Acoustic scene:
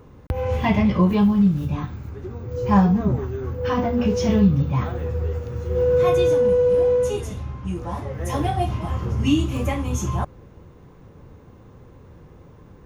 bus